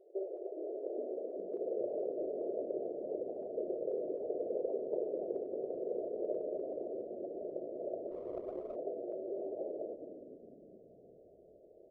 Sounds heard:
livestock and farm animals and working animals, animal